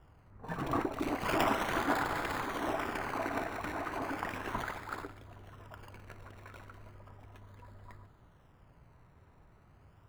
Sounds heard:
toilet flush, domestic sounds and home sounds